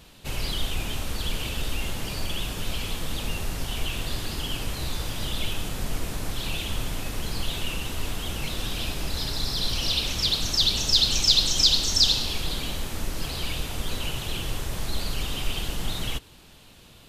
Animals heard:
Mourning Warbler, Ovenbird, Red-eyed Vireo